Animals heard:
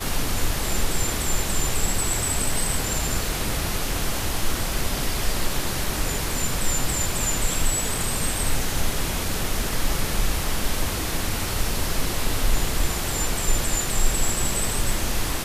Golden-crowned Kinglet, Red-breasted Nuthatch